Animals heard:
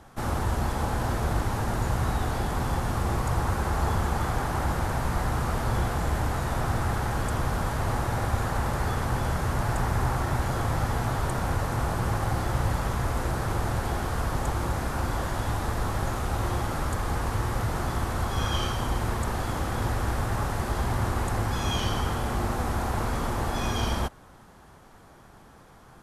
Blue Jay